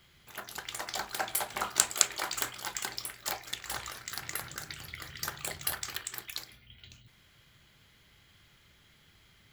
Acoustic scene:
restroom